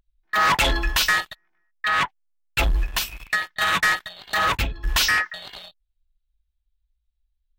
DestructoPerk4 LC 120bpm
Distorted Percussion Loop
distorted, loop, percussion